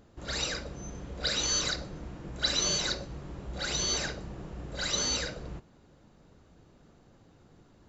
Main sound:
slide rail